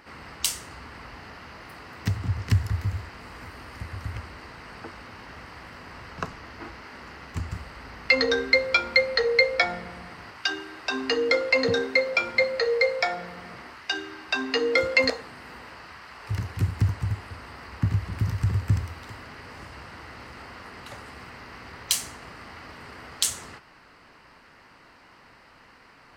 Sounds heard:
light switch, phone ringing